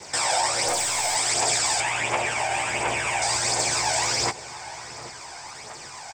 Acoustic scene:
street